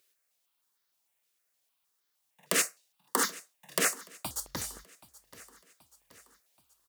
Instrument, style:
drum kit, funk